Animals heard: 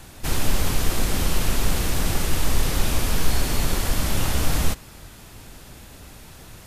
Black-throated Green Warbler